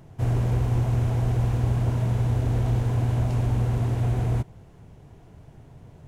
laundromat washer washing machine rumble3
laundromat, machine, rumble, washer, washing